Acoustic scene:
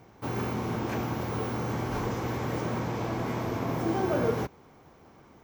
cafe